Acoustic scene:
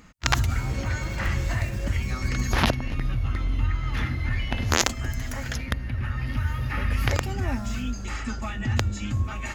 car